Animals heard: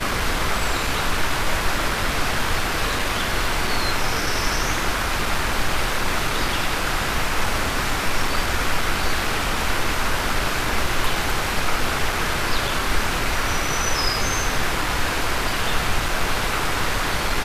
Black-throated Blue Warbler, Black-throated Green Warbler